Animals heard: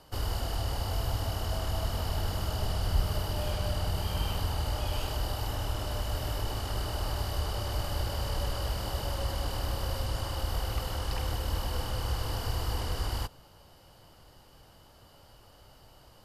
Blue Jay